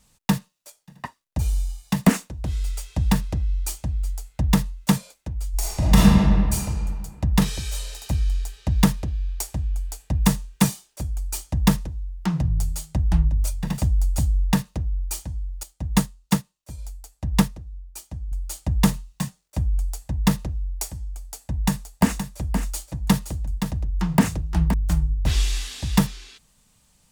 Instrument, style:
drum kit, neworleans